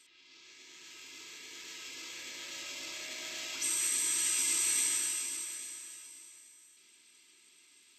spacey sounding build up from my yamaha